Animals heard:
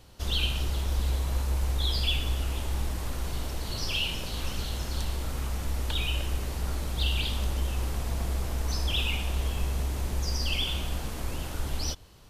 Ovenbird, Red-eyed Vireo